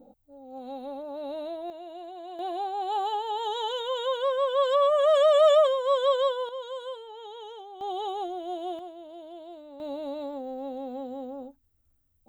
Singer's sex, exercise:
female, scales